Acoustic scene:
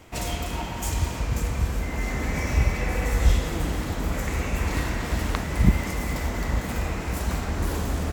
subway station